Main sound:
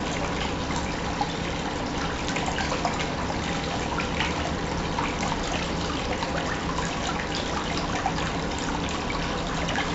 pump